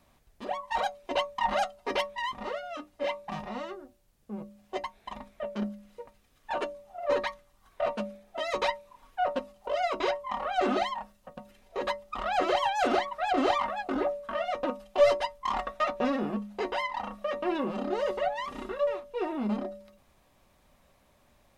Glass /window cleaning
Foley of a dry window/glass door being cleaned, made with a finger rubbing the surface.
Mic: Schoeps C-MIT 5
cleaning, close, glass, window